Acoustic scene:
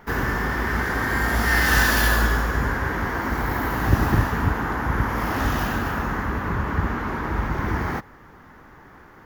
street